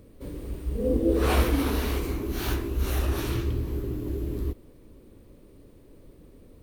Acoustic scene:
elevator